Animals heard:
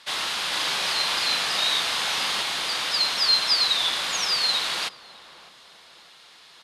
Cabanis's Ground-Sparrow